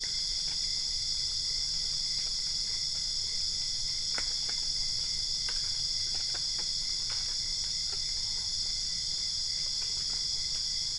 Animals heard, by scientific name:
Boana albopunctata